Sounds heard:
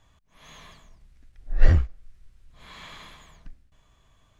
breathing, respiratory sounds